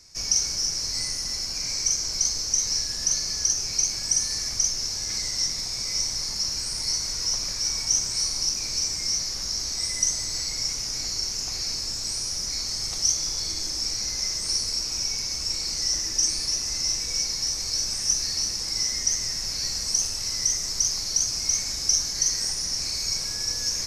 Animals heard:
Hauxwell's Thrush, Long-billed Woodcreeper, Plain-winged Antshrike, Thrush-like Wren